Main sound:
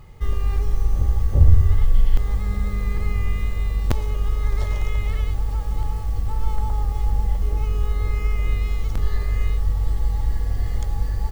mosquito